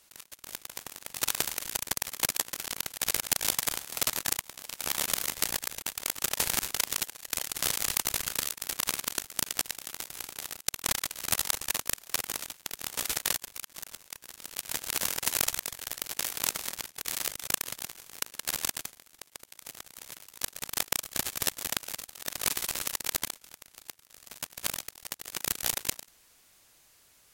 Electrified granules v1
Synthesized granular noise